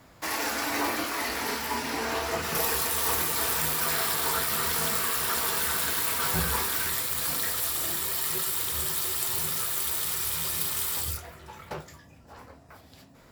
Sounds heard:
running water, toilet flushing